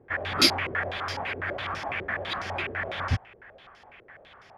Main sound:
sniff